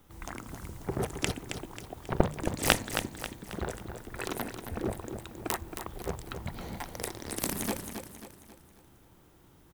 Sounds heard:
liquid